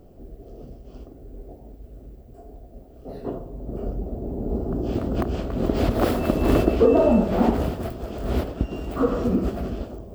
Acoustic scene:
elevator